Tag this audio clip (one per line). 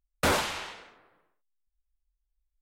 fire
firing
hunt
sniper-rifle
trenches